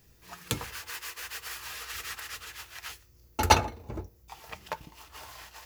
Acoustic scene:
kitchen